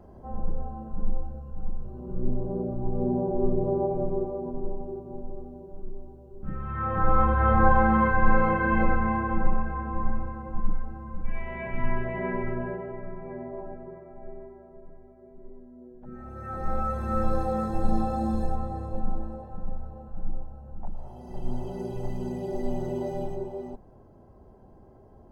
For a sad or happy movie scene